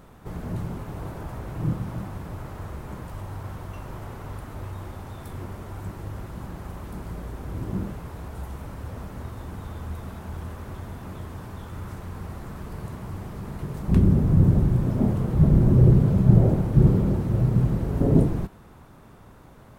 USB mic direct to laptop, some have rain some don't.
field-recording, storm, thunder